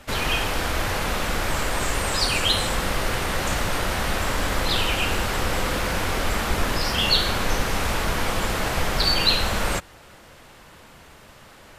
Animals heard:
Blackburnian Warbler, Red-eyed Vireo